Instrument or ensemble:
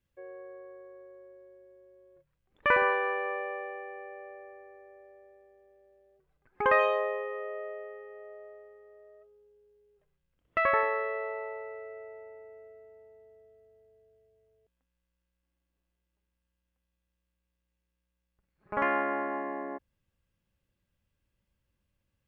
electric guitar